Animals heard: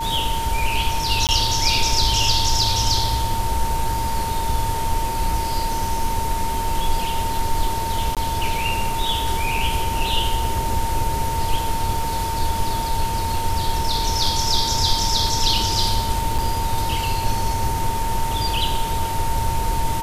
Black-throated Blue Warbler, Eastern Wood pewee, Ovenbird, Red-eyed Vireo, Scarlet Tanager